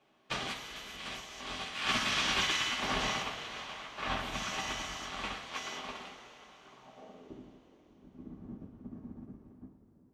Electromagnetic Waves on a Macbook Pro
This is the sound of electromagnetic waves from a Macbook Pro.
Design, Electromagnetic, Glitchy, Noise, scientific, SciFi, Sound, Static, Waves